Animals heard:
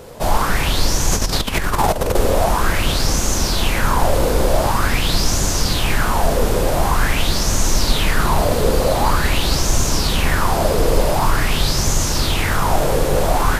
Dark-eyed Junco, Ovenbird